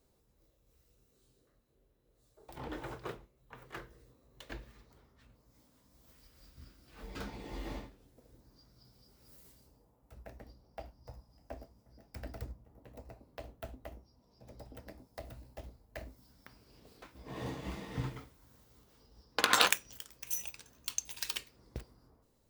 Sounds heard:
keyboard typing, keychain, window open close